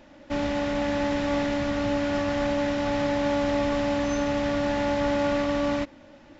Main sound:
fan